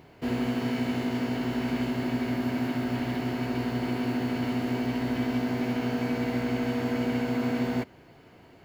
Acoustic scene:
kitchen